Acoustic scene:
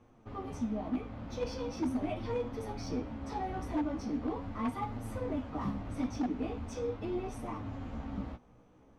bus